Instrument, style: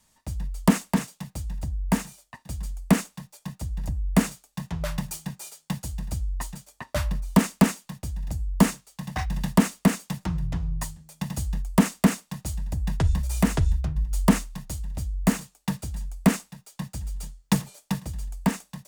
drum kit, latin